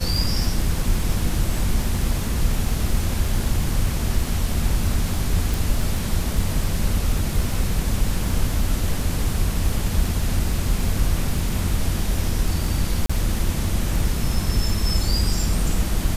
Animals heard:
Black-throated Green Warbler, Blackburnian Warbler